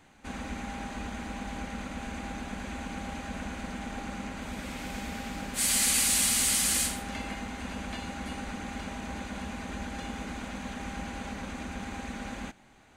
Railway tracks near the station at night. Dispatchers' negotiations. Passage of a freight train. Passage of a diesel locomotive.
Recorder: Tascam DR-40
Place: Omsk railway station.
Recorded at 2014-05-02.